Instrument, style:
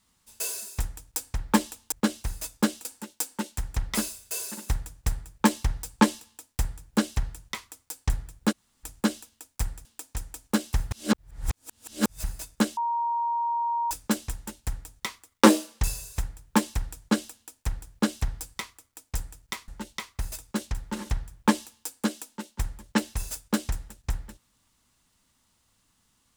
drum kit, funk